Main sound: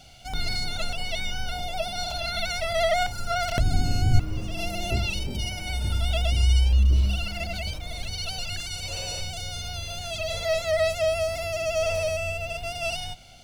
mosquito